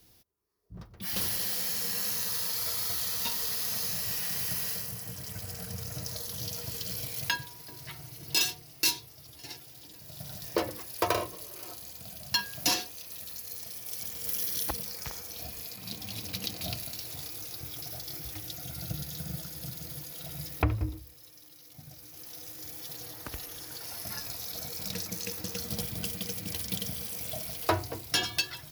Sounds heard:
cutlery dishes, running water